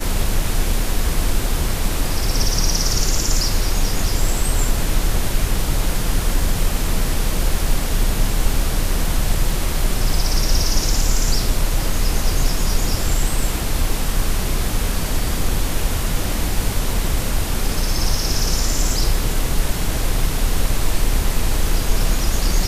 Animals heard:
Black-throated Green Warbler, Blackburnian Warbler, Northern Parula